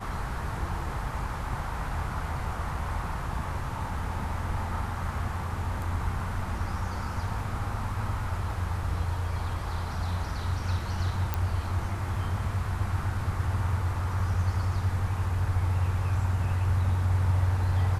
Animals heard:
Chestnut-sided Warbler, Ovenbird, unidentified bird